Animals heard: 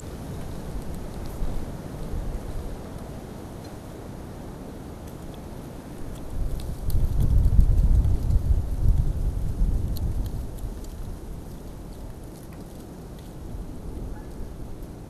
Canada Goose